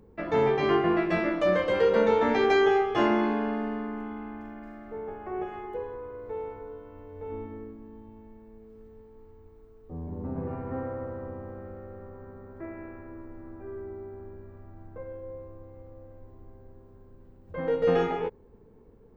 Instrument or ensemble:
solo piano